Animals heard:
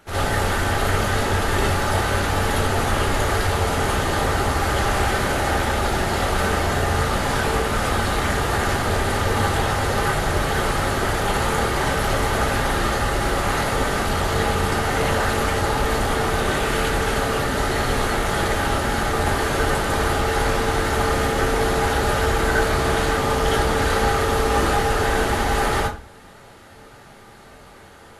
American Woodcock